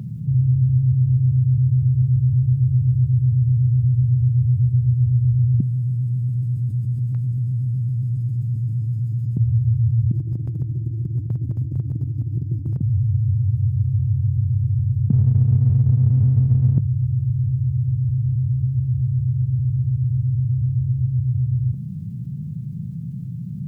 IMG 4343 1kl
the sample is created out of an image from a place in vienna
image, synthesized, Thalamus-Lab, processed